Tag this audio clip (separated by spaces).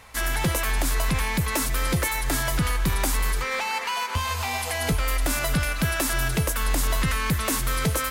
dnb drum-and-bass electronic eq hats kick mastering mix pads snare synths